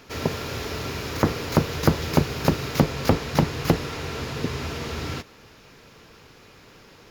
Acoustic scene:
kitchen